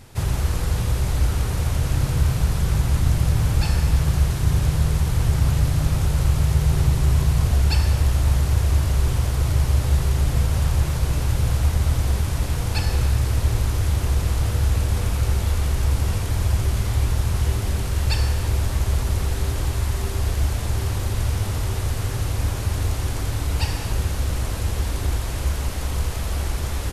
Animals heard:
Cooper's Hawk